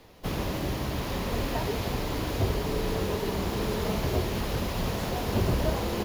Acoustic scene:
bus